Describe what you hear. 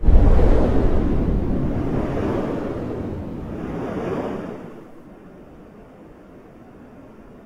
A sound of when something stomps the ground hard.